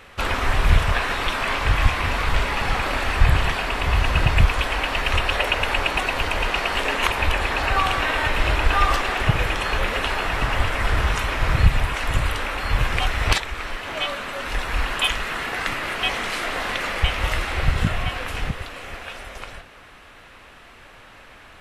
13/08/09 Poznan/Poland about noon. I am passing by Zielona street: you can hear people, tramway, light signals.